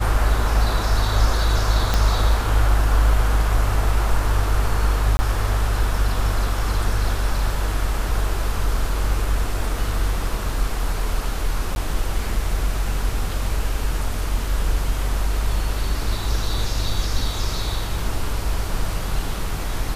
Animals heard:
Black-throated Green Warbler, Ovenbird